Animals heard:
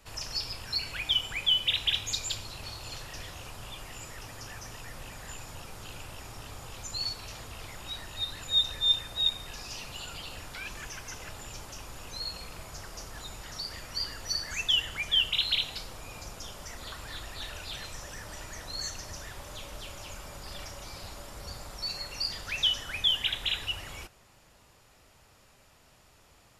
Thrush Nightingale